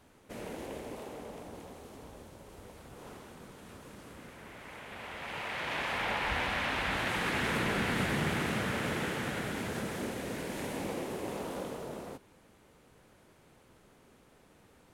waves on shingle beach
waves making shingles roll, recorded with H4n